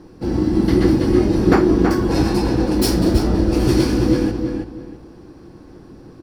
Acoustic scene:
cafe